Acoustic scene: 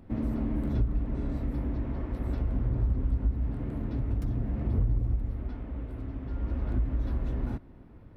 car